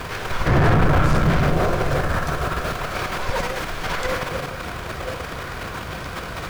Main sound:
mosquito